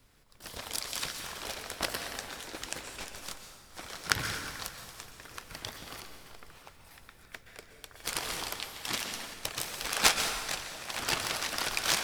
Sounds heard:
crumpling and crinkling